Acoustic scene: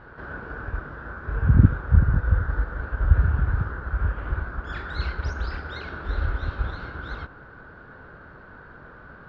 park